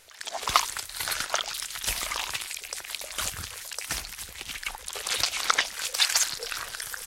Zombie Bite 3
multiple zombie flesh bites and FX.
bite, blood, gore